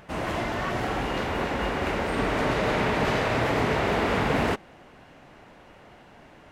Leaving apartment + Bushwick Street + Subway
thisis the first half of my journey to work, including the sound of me leaving my apartment, walking to the subway, and waiting for the train.
apartment, brooklyn, bushwick, door, keys, lock, l-train, stairs, street, subway